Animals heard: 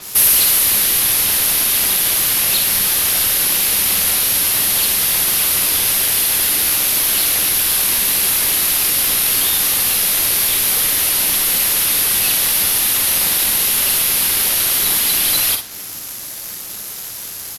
Hawaii Amakihi, House Finch